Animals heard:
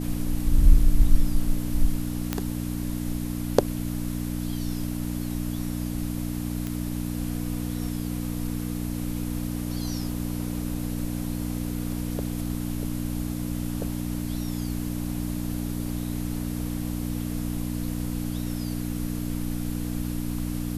Hawaii Amakihi, Hawaiian Hawk